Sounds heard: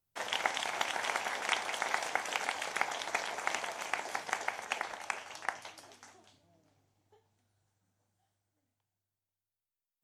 applause, human group actions